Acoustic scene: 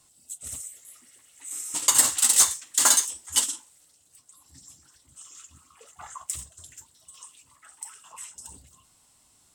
kitchen